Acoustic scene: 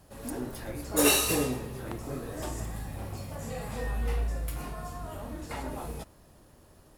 cafe